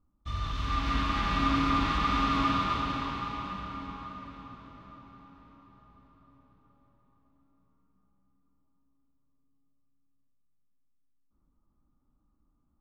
Created with Absynth 5, Damage and processed/layered through Alchemy.